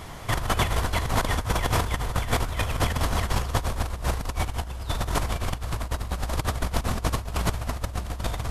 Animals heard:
Northern Cardinal